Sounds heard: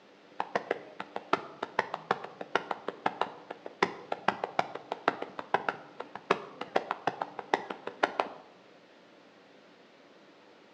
tap